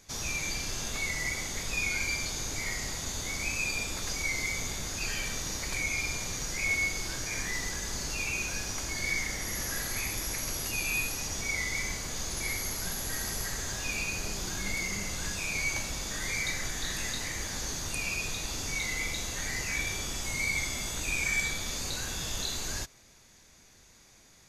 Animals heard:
Amazonian Barred-Woodcreeper, Dull-capped Attila, White-necked Thrush, unidentified bird